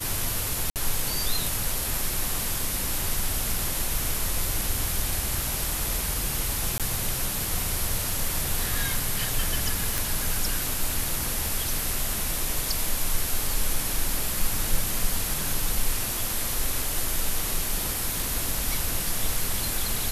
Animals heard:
Erckel's Francolin, Hawaii Amakihi, Warbling White-eye